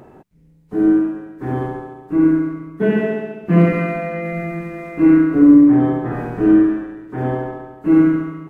Music Classic Horror Tune vers.3
A music effect I made on my piano. The 101 Sound FX Collection.
piano, tune